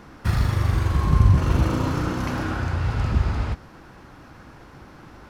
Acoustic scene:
residential area